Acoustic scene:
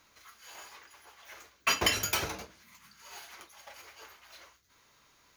kitchen